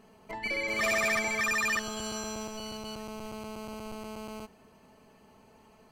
The pre-show anti-mobile phone track created by and played at The Maltings Theatre in Berwick-upon-Tweed. This is a 30-second track with no speech, which starts with a mobile phone interference, leads into a cacophony of mobile ringtones and text alerts, and ends with the sound of someone saying 'shhh'. It is played when the house lights go down to remind audiences to turn off their mobile phones.